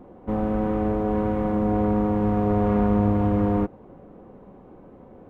airplane single prop pass distant low moody
airplane, distant, pass, prop, single